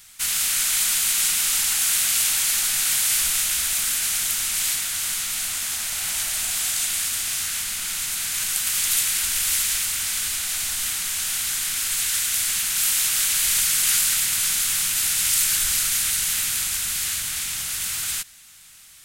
Kaislikko suhisee tuulessa / Reeds, bulrushes, common reeds, rustle and whiz in a mild wind
Kaislat, järviruo'ot, suhisevat ja rapisevat heikossa tuulessa.
Paikka/Place: Suomi / Finland / Vihti, Vanjärvi
Aika/Date: 18.10.1994
Whiz, Suomi, Rapista, Tuuli, Rustle, Reeds, Soundfx, Yleisradio, Kaislat, Suhista, Bulrushes, Wind, Finnish-Broadcasting-Company, Nature, Tehosteet, Finland, Luonto, Kaislikko, Field-recording, Yle